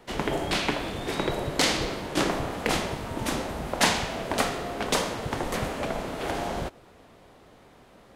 Japan Tokyo Train Station Shinjuku Footsteps
One of the many field-recordings I made in train stations, on the platforms, and in moving trains, around Tokyo and Chiba prefectures.
October 2016. Most were made during evening or night time. Please browse this pack to listen to more recordings.
departure, rail, railway, tube, platform, metro, railway-station, train-station, station, announcement, beeps, public-transport, footsteps, underground, transport, subway, train-tracks, announcements, Japan, train-ride, arrival, train, field-recording, departing, depart, tram, Tokyo